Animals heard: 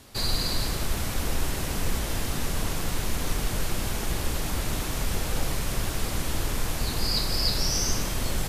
Black-throated Blue Warbler, Pine Warbler